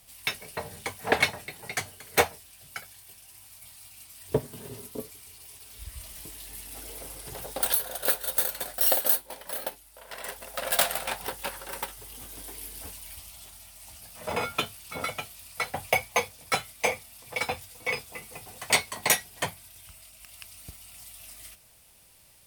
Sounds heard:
cutlery dishes, footsteps, running water